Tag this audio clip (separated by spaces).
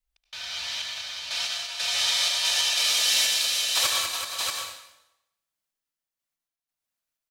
metal cymbal fx echo reverse